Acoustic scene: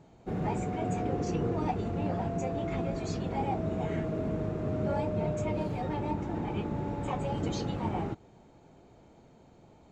subway